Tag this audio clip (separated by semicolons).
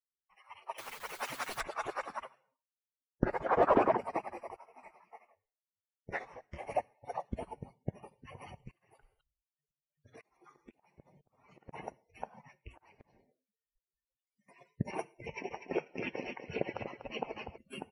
paper; writting; pencil